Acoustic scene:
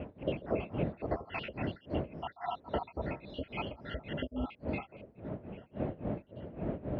subway station